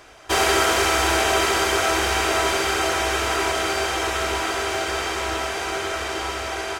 Ambient Downfilter, recorded in fl studio, with some instruments.